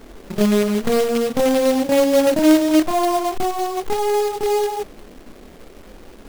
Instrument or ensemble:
electric guitar